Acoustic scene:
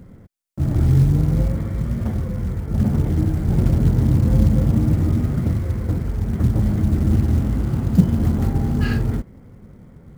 bus